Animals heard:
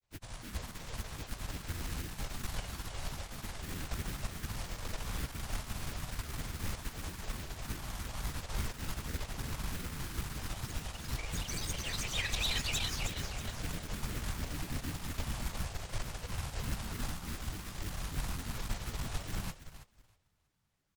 Black-throated Green Warbler, Ovenbird